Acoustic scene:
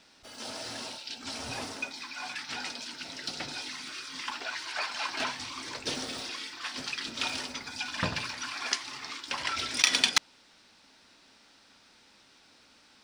kitchen